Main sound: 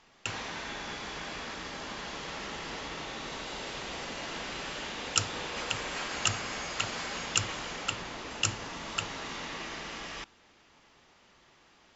valve